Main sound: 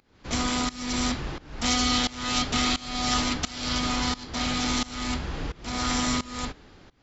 slide rail